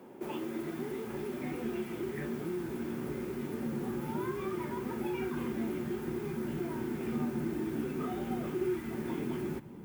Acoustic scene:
park